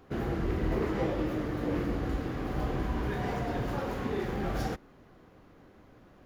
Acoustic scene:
subway station